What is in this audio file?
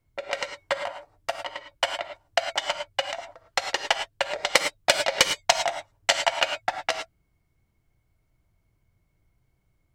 Two coconut shells clacked together to sound like a galloping horse on cobble stone.